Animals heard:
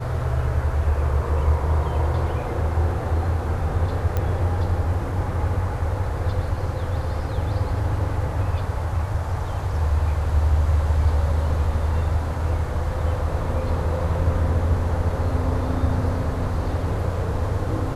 American Robin, Common Yellowthroat, Red-winged Blackbird